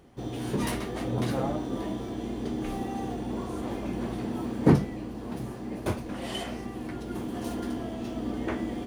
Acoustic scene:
cafe